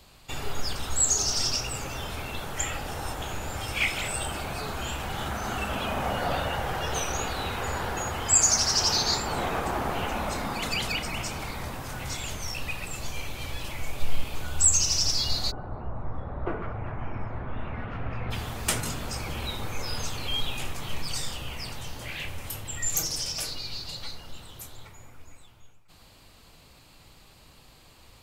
The sound of a bright March morning featuring Cardinals, Robins announcing their territory, and wrens. The temperature was right at 50 degrees with no wind. I made this recording with my Marantz PMD661 using two Samson CO-2 microphones., pointed 180 degrees apart to gather as much sound as I could.
The sound was sometimes a cacophony as it seemed all of the neighborhood birds were so happy that Spring is finally here, many times they were all singing at once.!